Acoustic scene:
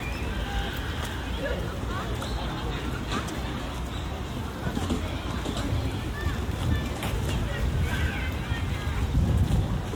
park